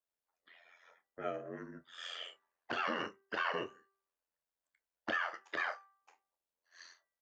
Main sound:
cough